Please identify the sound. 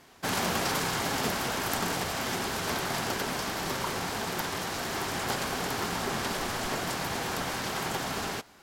Thunder rain getting heavier
Recorded during a thunderstorm with Zoom H2
rain, storm, Thunder, weather